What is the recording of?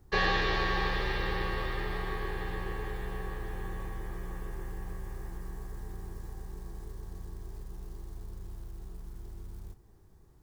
Zildjian 18" Dark Crash Softer Hit - 1989 Year Cymbal
Zildjian 18" Dark Crash Softer Hit